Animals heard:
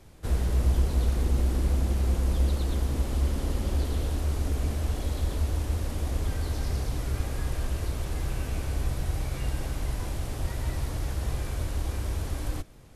American Goldfinch